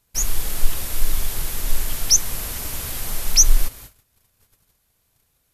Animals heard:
White-crowned Sparrow